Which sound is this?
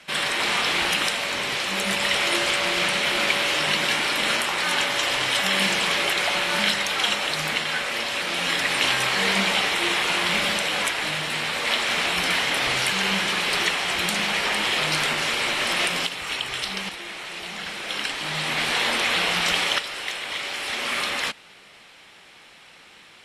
fountain in commercial center 211210
21.12.2010: about 20.15. Kupiec Poznanski commercial center on Strzelecka street. the fountain sound located in the main hall in building. in the background music, voices, opening the doors.
noise, commercial-center, drone